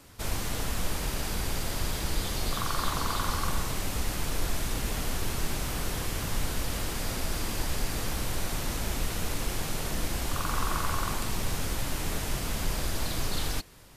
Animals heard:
Dark-eyed Junco, Northern Flicker, Ovenbird